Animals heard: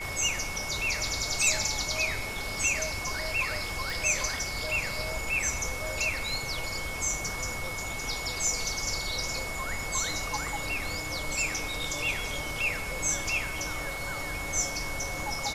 Variable Sunbird